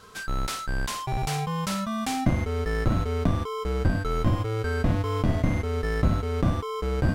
Pixel Song #3
free, Pixel, Happy, music, loop